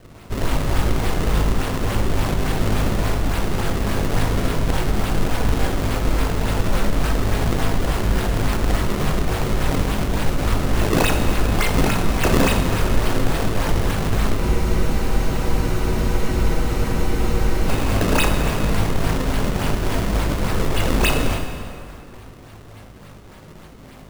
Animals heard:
American Robin, Black-throated Green Warbler